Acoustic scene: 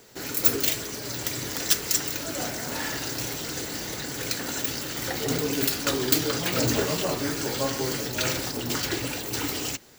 kitchen